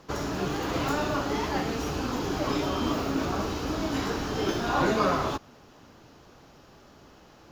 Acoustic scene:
restaurant